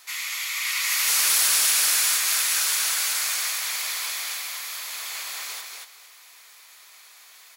Air (or steam) pressure release
Studio recording of a 10'' inflatable Stand-Up surf board being deflated. I included a roughly designed version first, and the raw mono take.
Neumann TLM-102
Audiofuse Interface
air, air-pressure, cooker, deflate, piston, poison, pssst, release, steam, train